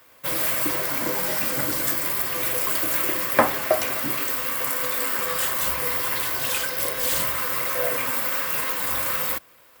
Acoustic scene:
restroom